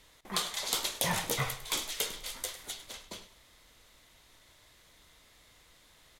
Dog walks on linoleum
Theres a dog walking on a linoleum, making noises